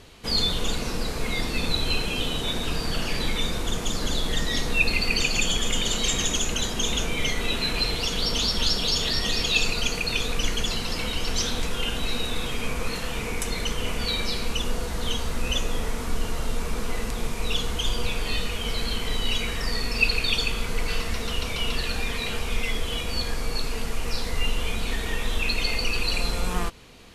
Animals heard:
Apapane, Hawaii Amakihi, Warbling White-eye